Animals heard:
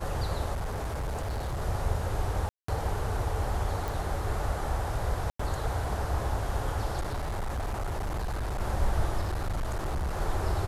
American Goldfinch